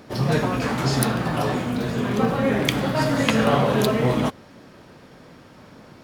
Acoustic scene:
crowded indoor